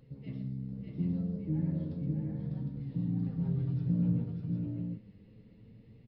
Preparing for music performance. Some bass notes, guitar chords and drum hits. Recorded with Zoom H1 at Music Contest at Košice.